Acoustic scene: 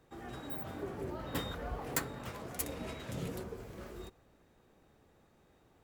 subway station